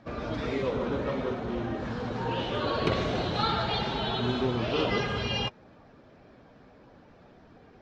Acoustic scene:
crowded indoor